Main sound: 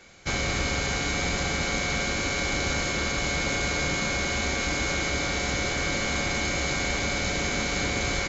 pump